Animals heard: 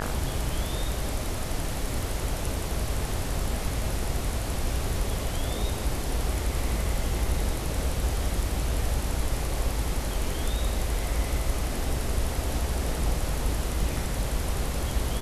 Eastern Wood-Pewee